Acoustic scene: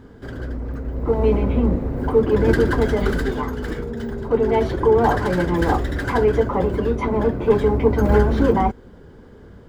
bus